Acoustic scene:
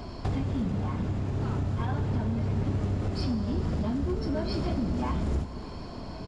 bus